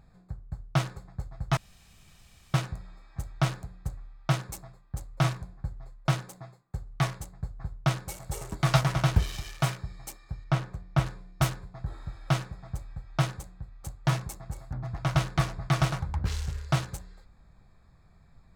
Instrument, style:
drum kit, rock